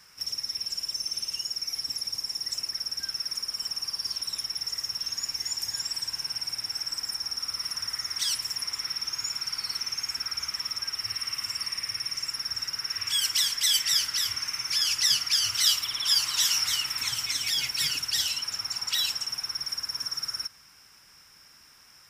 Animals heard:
Red-cheeked Cordonbleu, White-rumped Shrike